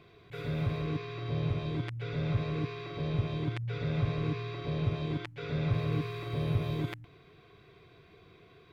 A repeating loop with a nice click in it. Originally some music I made that didn't make it so to speak. Loops seamlessly.